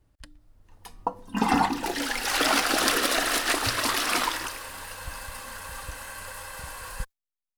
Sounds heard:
toilet flush, domestic sounds and home sounds